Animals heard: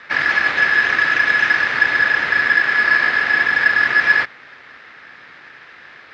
Ovenbird, Pine Warbler, Red-eyed Vireo